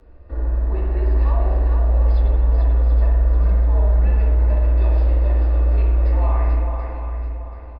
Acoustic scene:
car